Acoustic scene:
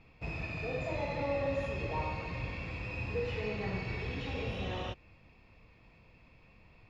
subway station